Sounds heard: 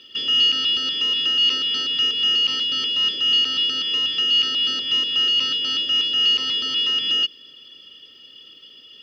alarm